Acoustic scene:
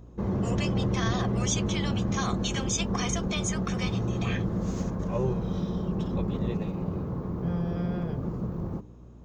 car